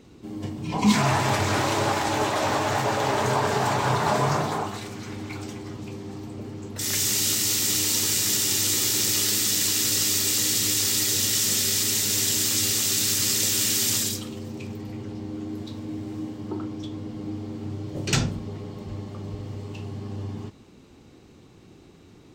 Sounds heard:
door open close, running water, toilet flushing